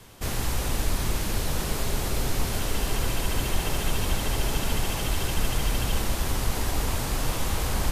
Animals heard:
Red-breasted Nuthatch